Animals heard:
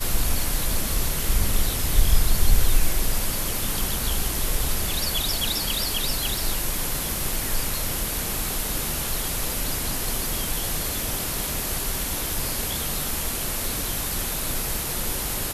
Eurasian Skylark, Hawaii Amakihi